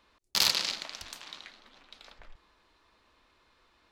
Marbles Rolling
Marbles falling on hardwood floor and rolling.
field-recording, home-made, Marbles